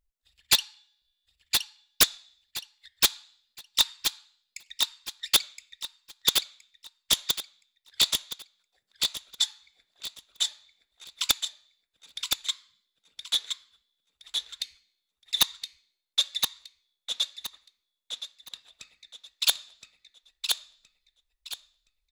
Short and sudden twisting of a glas opening against another one with a slightly smaller but fitting opening.
Possible use as fragments/sublayer in sounddesign.